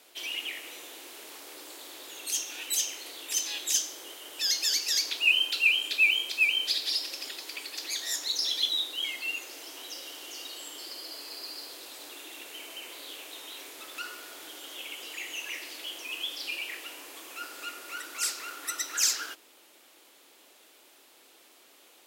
forest birds summer sweden
This is how summer in the middle of sweden sounds like a sunny day.
Recording made in a huge forest far from any civilisation.